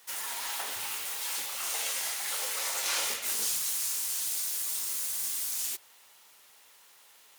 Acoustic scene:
restroom